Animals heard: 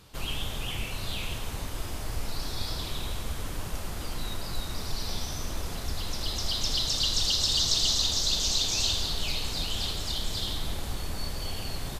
Black-throated Blue Warbler, Black-throated Green Warbler, Mourning Warbler, Ovenbird, Red-eyed Vireo, Scarlet Tanager